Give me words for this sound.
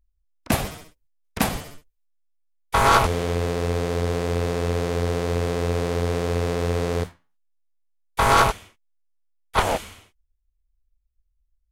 Energy Sword
Laser, Sword, Energy-sword, Electricity, Sci-Fi, Lightsaber, Beam